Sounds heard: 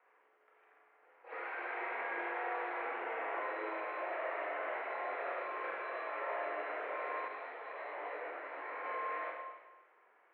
vacuum cleaner